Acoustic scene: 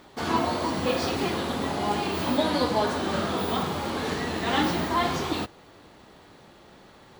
crowded indoor